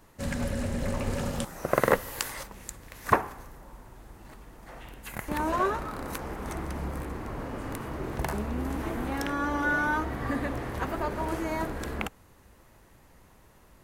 Caçadors de Sons Joan dAustria 03
Soundtrack from the workshop "Caçadors de sons" by the students from Joan d'Àustria school.
Composició del alumnes de 3er de l'ESO del Institut Joan d'Àustria, per el taller Caçadors de sons.